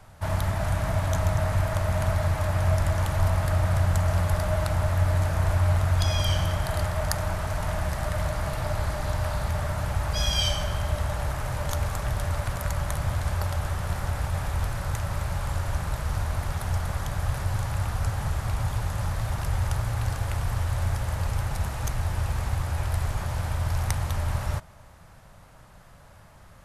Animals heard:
Blue Jay